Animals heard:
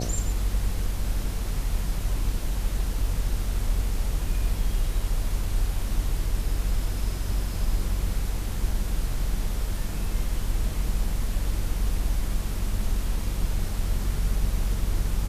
Dark-eyed Junco, Golden-crowned Kinglet, Hermit Thrush